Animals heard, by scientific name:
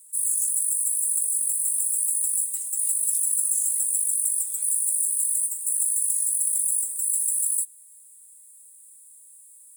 Decticus albifrons